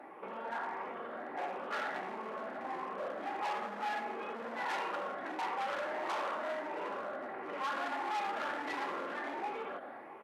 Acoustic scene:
cafe